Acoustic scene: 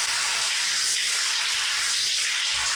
restroom